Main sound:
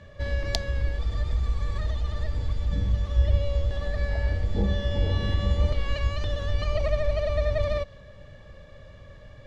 mosquito